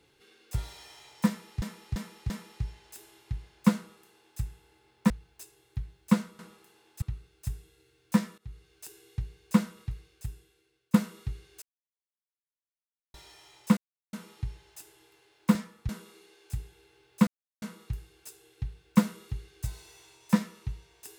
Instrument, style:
drum kit, rock